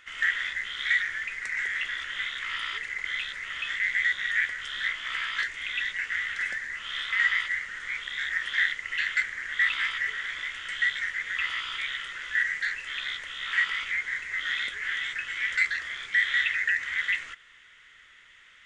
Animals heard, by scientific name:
Boana bischoffi, Leptodactylus latrans, Scinax perereca, Sphaenorhynchus surdus